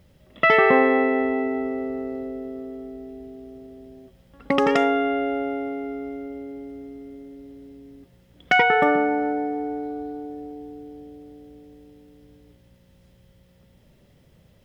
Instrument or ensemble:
electric guitar